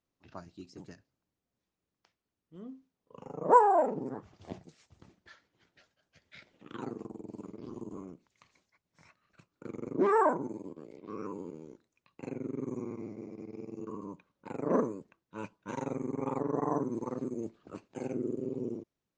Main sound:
dog bark